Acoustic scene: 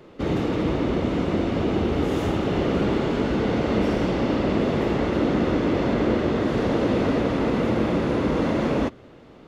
subway station